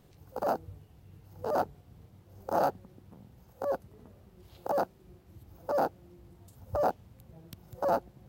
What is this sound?
Rabbit Squeaking 1
One of my pet rabbits who has a bit trouble breathing sometimes and sounds like a squaky toy or guinea pig :)